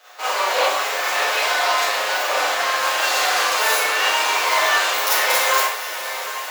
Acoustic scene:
crowded indoor